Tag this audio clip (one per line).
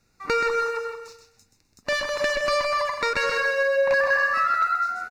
guitar
tube